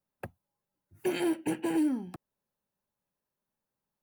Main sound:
throat clearing